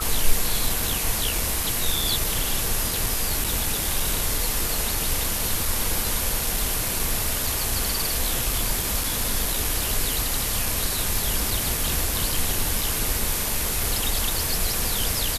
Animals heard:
Eurasian Skylark, Warbling White-eye